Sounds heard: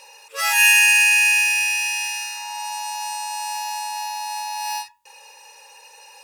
harmonica, musical instrument, music